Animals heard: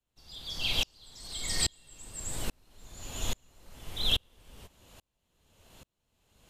Black-and-white Warbler, Black-capped Chickadee, Ovenbird, Red-eyed Vireo, Wood Thrush